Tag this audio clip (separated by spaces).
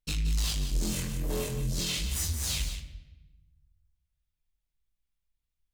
Reese Dubstep Drop Electronic Bass Dance